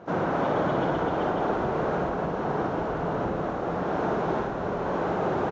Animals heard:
Steller's Jay